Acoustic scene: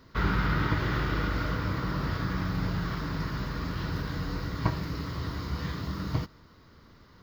street